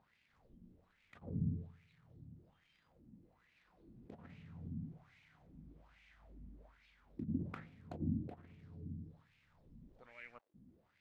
Eco Metal Plate150091
Eco Metal Plate
DVD, Radio, alien-sound-effects, pod-Cast, owi, Sound-Effects, effects, Future, Futuristic, stolting-media-group, TV, Film, fx